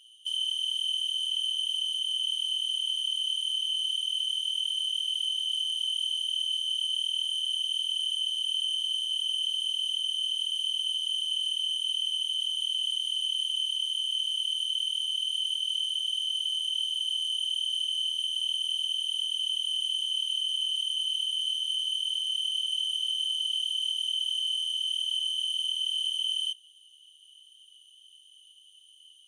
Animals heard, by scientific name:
Oecanthus dulcisonans